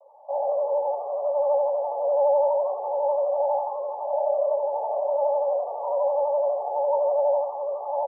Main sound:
fan